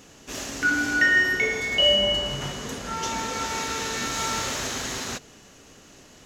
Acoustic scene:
subway station